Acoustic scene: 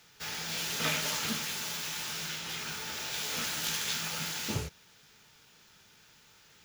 restroom